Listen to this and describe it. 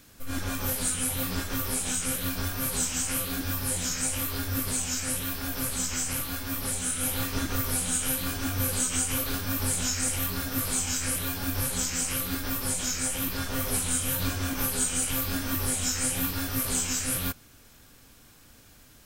FactoryFusionator 4a: Machinery used to mfg transportation pods for the SynGlybits.
Factory, Fusion, futuristic, sci-fi, strange, synthetic, unusual, weird